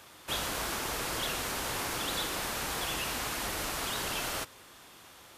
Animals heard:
Red-eyed Vireo